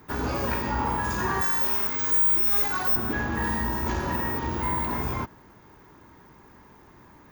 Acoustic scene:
restaurant